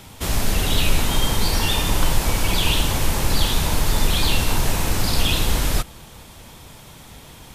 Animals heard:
Hermit Thrush, Red-eyed Vireo, Yellow-bellied Sapsucker